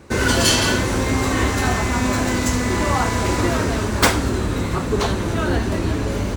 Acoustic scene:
cafe